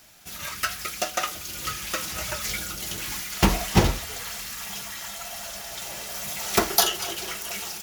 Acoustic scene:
kitchen